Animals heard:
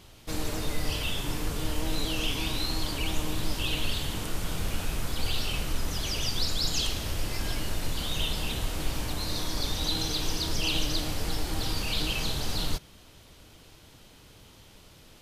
Chestnut-sided Warbler, Eastern Wood pewee, Ovenbird, Red-eyed Vireo